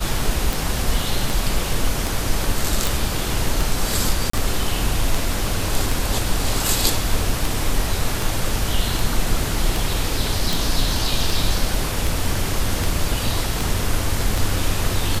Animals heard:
Ovenbird